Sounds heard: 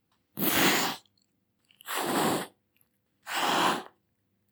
cat, domestic animals and pets, animal